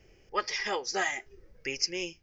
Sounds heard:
conversation, speech, human voice